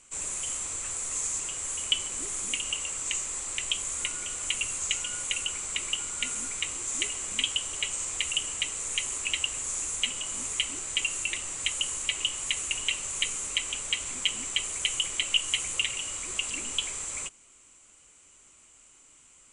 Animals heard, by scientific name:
Leptodactylus latrans, Sphaenorhynchus surdus